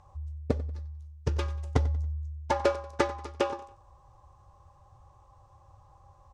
Djembe Loop 05 - 120 BPM
A djembe loop recorded with the sm57 microphone.
africa, ancident, djembe, drum, groove, percussion, remo, trance, tribal, tribe